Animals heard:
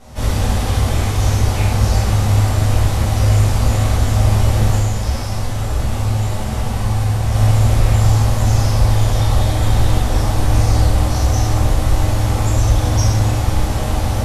Black-capped Chickadee, Common Grackle, unidentified bird